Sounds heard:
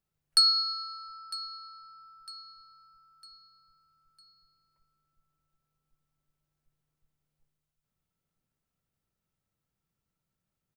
bell